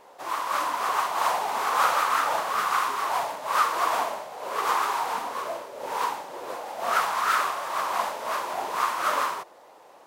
This sample is part of the "Space Drone 3" sample pack. 1minute of pure ambient space drone. Squalls.
ambient, reaktor